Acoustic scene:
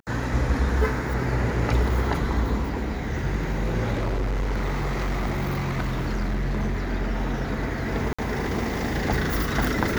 residential area